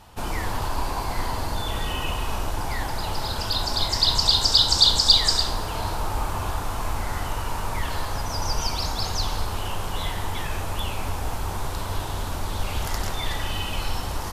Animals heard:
Chestnut-sided Warbler, Ovenbird, Pine Warbler, Red-eyed Vireo, Scarlet Tanager, Wood Thrush